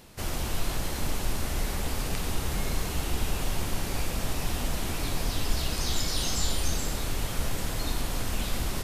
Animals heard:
Blackburnian Warbler, Ovenbird